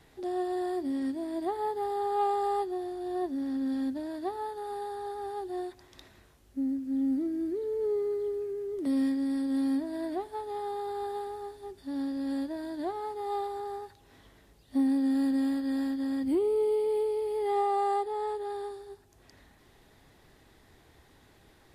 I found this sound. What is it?
rmr morphagene reels - fine day 01
fine day vocals for the make noise morphagene
make-noise, eurorack, morphagene, reels